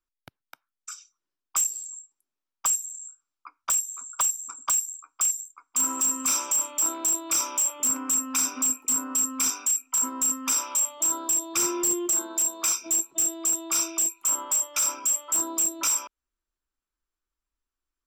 Happy guitar
me playing some guitar